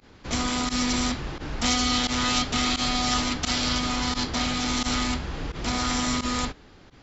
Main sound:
slide rail